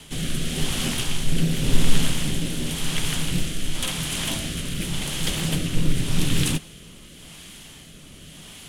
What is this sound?
rain and distant thunder 2
A late afternoon thunderstorm on a very hot day
storm, thunder, distant, rain